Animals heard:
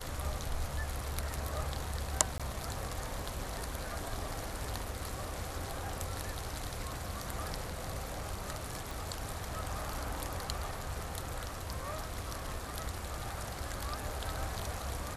Canada Goose